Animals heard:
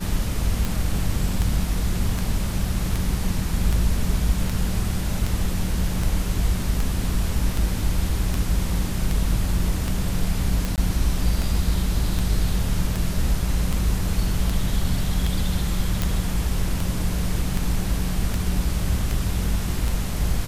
Ovenbird, Unknown